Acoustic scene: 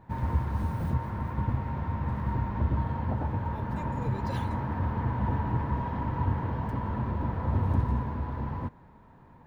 car